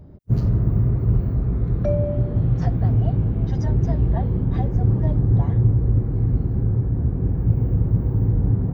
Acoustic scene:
car